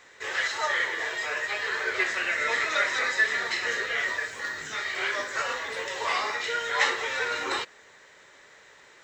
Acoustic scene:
crowded indoor